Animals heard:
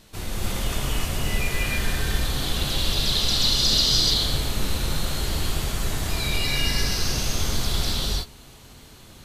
Black-throated Blue Warbler, Ovenbird, Veery, Wood Thrush, Yellow-rumped Warbler